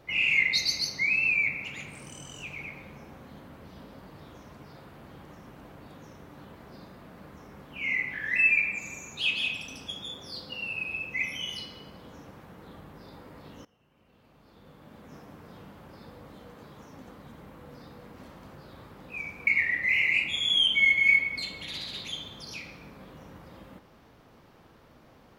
mono recording of a male blackbird making trills, city noise in background. If you pay attention you can distinguish the half-dozen 'words' the bird uses interchangeably to construct and ever-changing song. Nice! Sennheiser MKH60 into Fostex FR2LE.